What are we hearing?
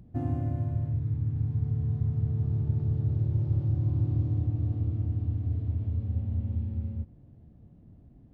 shakuhachi grave
shakuhachi processed sample remix
attack, transformation